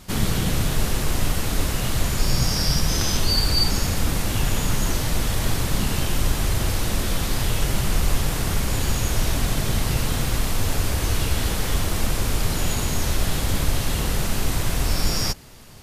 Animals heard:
Black-capped Chickadee, Black-throated Green Warbler